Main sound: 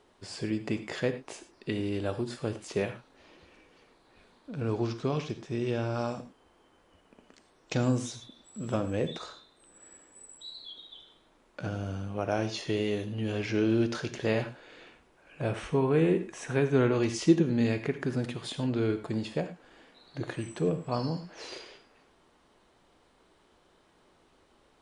bird chirp